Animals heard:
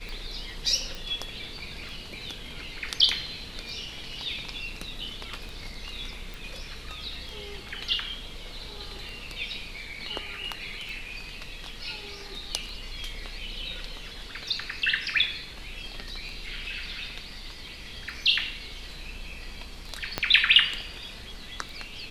Hawaii Amakihi, Omao, Red-billed Leiothrix